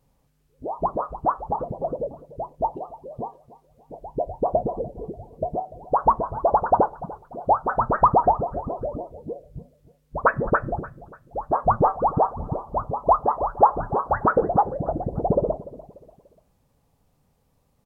This is sort of a cartoon sound recorded with a PG 58 from SHURE.
It was made by wiggling and deforming a carbon fiber rectangle.